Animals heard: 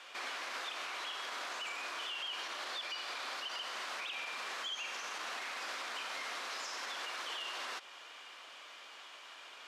American Robin, Gray Catbird